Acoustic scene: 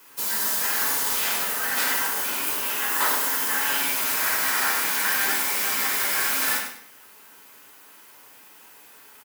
restroom